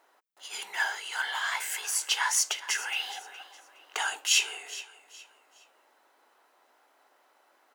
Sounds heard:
whispering, human voice